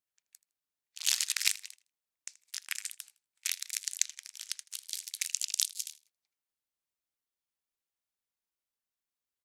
candy wrapper unwrap B
unwrapping a hard candy from its plastic wrapper.
unwrap, candy